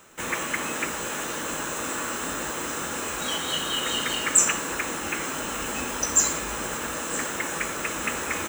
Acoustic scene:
park